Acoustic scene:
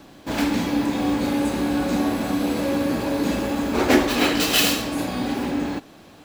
cafe